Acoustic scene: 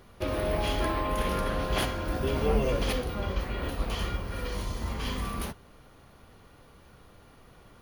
crowded indoor